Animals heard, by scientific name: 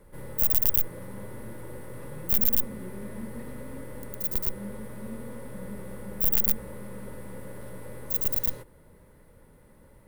Poecilimon chopardi